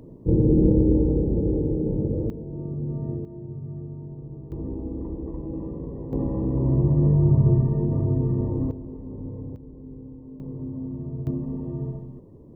suspense metallic underwater